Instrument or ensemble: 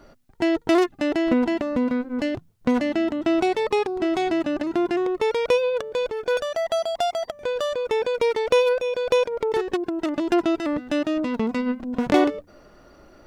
acoustic guitar